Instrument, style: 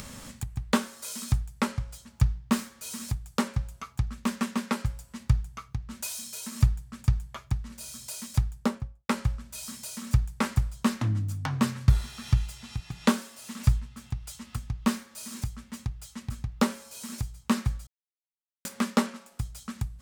drum kit, rock